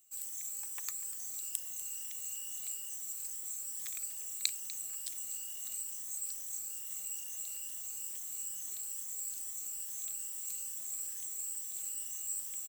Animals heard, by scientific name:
Oecanthus allardi